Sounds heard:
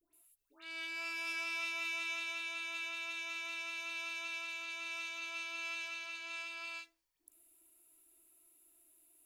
bowed string instrument, musical instrument, music